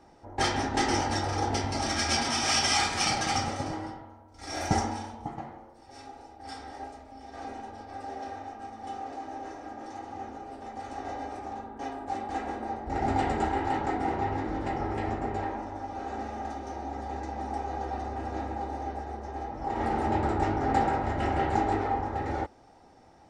Contact mic on metal chair 3
Contact mic on metal chair 1
metal, contact-mic, scratch